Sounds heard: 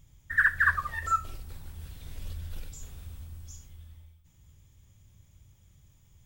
bird, wild animals, animal